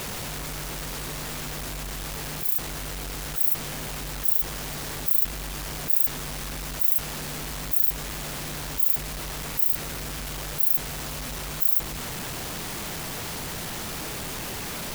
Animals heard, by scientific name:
Rhacocleis poneli